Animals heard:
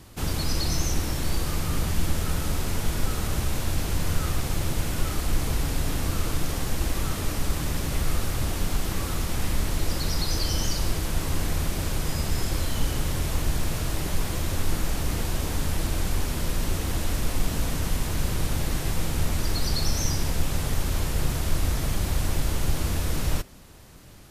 American Herring Gull, Black-throated Green Warbler, Magnolia Warbler, Red-winged Blackbird